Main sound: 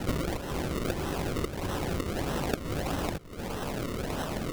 valve